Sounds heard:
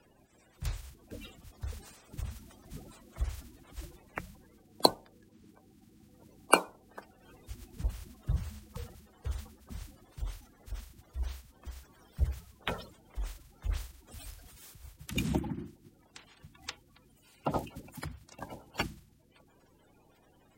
footsteps, light switch, wardrobe drawer open close